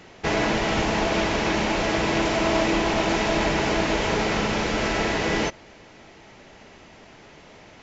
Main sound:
fan